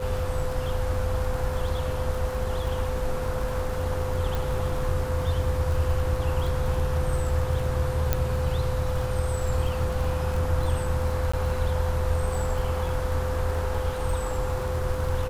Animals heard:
Cedar Waxwing, Red-breasted Nuthatch, Red-eyed Vireo